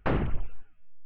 Techno/industrial drum sample, created with psindustrializer (physical modeling drum synth) in 2003.
industrial, percussion, drum, metal